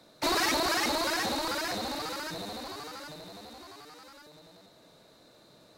Future Glitch Sweep
effect, fx, sound-effect, sweeper, sweeping